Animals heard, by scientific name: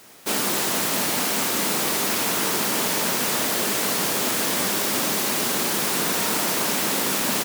Chorthippus biguttulus